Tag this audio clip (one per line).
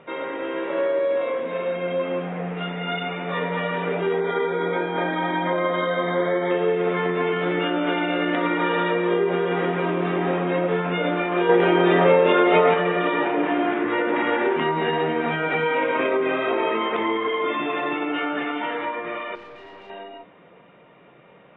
concert
poland
functional-art-museum
museum
poznan
visiting
field-recording
music